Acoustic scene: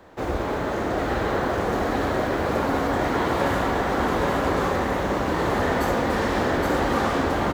crowded indoor